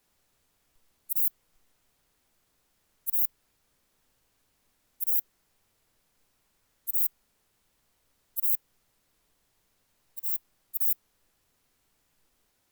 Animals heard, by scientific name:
Ephippiger ephippiger